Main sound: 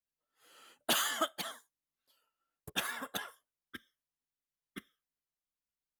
cough